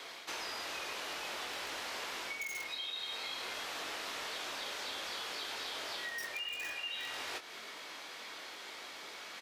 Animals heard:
Black-throated Green Warbler, Hermit Thrush, Ovenbird